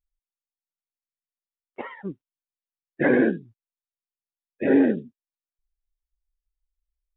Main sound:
throat clearing